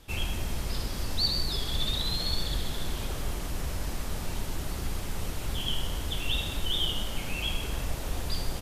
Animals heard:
Eastern Wood pewee, Hairy Woodpecker, Scarlet Tanager